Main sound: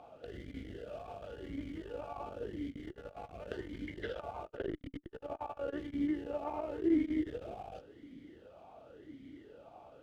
mosquito